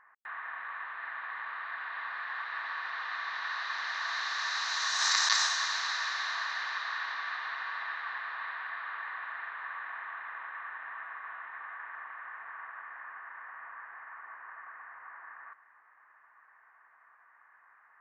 reversed women
effect, fx, riser, sound, sound-effect, soundeffect